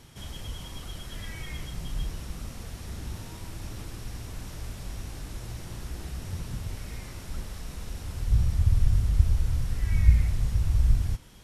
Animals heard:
Long-tailed Manakin